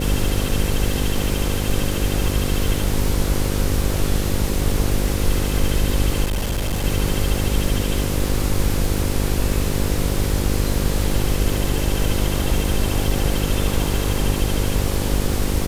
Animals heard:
Red-breasted Nuthatch